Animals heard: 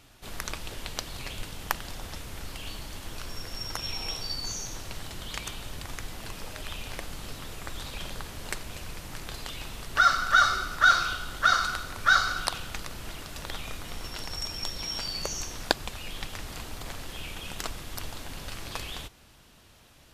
American Crow, Black-throated Green Warbler, Red-eyed Vireo